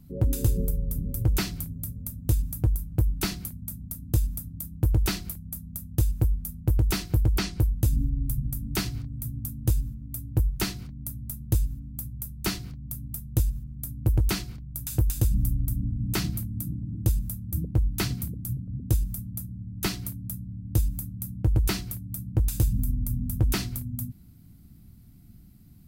Hip Hop beat Chill , calm, music
beat, calm, chill, hip, hop, music